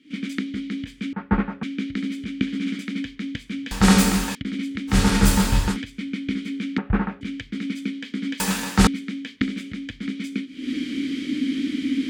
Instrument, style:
drum kit, latin